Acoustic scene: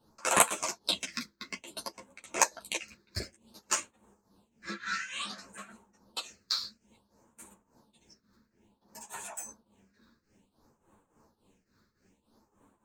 kitchen